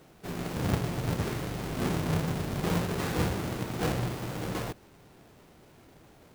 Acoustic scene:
elevator